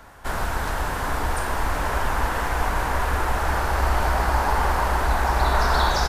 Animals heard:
Ovenbird